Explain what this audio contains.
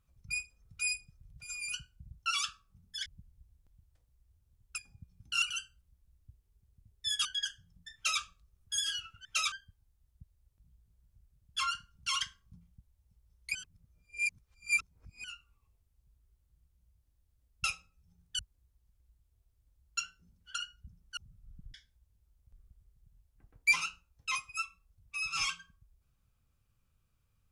squeaky valve
a shower valve turned on - water turned off. It made a nice squeak.
SonyMD (MZ-N707)